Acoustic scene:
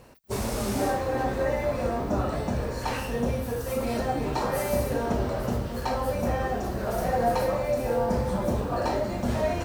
cafe